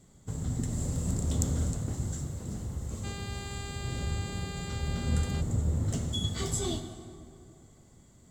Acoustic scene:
bus